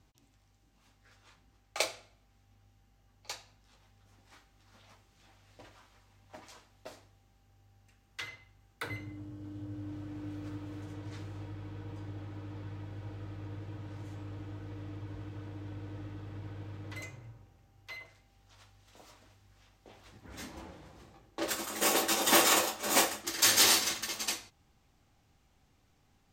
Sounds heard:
cutlery dishes, footsteps, light switch, microwave, wardrobe drawer open close